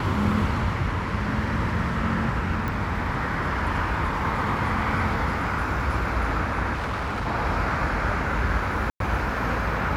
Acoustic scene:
street